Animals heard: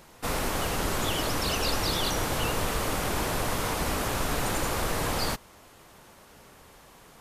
Dusky Flycatcher, MacGillivray's Warbler, Mountain Chickadee, Western Tanager